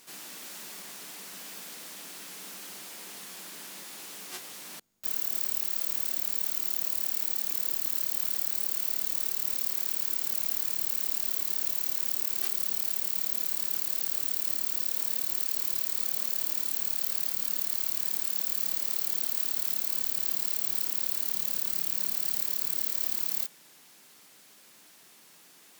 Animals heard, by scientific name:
Anelytra tristellata